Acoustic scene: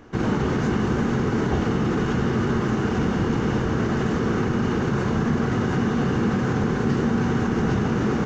subway